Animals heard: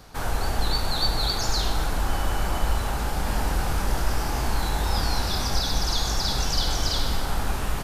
Black-throated Blue Warbler, Blue Jay, Hooded Warbler, Ovenbird